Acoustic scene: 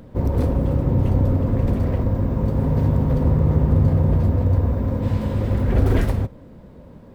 bus